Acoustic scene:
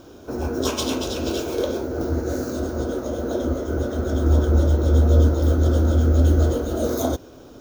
restroom